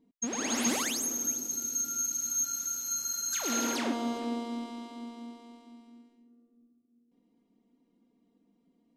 A simple up-down siren.